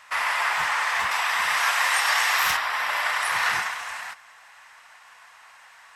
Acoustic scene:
street